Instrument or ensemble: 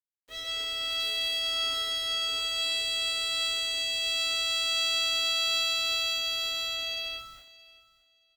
violin